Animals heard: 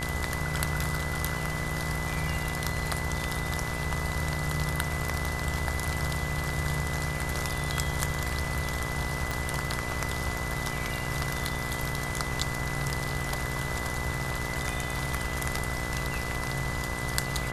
Black-capped Chickadee, Gray Catbird, Wood Thrush